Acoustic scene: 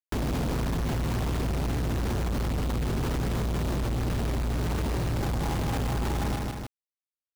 subway station